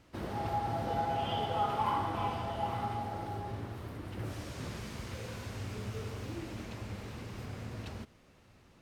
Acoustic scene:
subway station